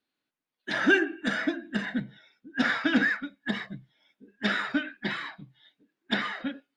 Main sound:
cough